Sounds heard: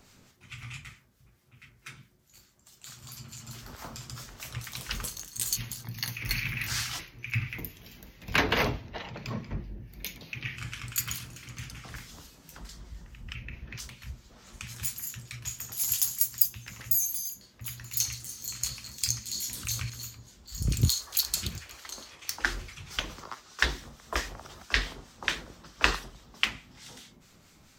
footsteps, keyboard typing, keychain, window open close